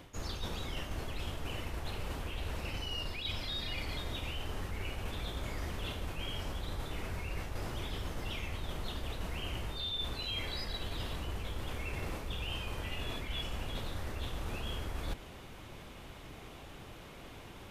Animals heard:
Black-headed Grosbeak, Hermit Thrush, Hermit Warbler, Orange-crowned Warbler, Pacific-slope Flycatcher